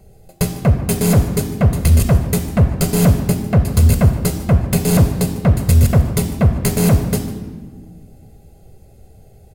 Drums loop Massive 120BPM-05
120bpm, drums, loop